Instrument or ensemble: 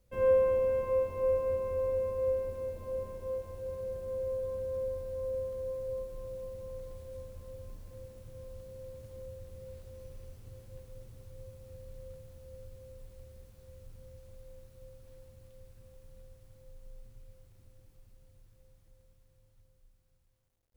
grand piano